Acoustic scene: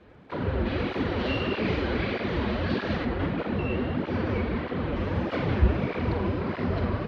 subway station